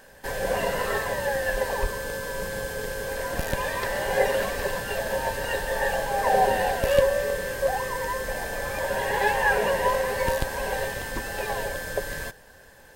alien girls voices modulation chorus
electronic algorithmic sonic objects